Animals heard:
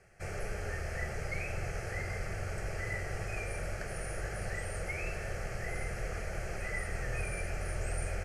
Chestnut-capped Brushfinch, Yellow-backed Oriole